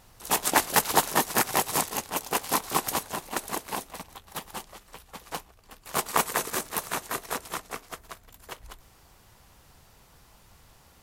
Here are the sounds recorded from various objects.
lapoterie, france, kit, mysounds, rennes